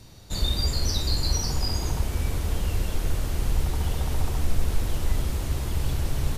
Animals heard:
Downy Woodpecker, Hermit Thrush, Winter Wren